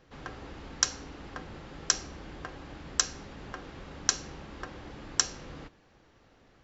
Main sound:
valve